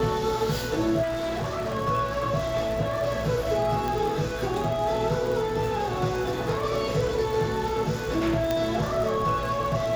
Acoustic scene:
cafe